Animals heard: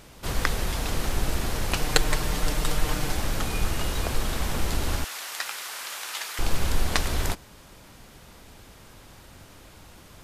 Hermit Thrush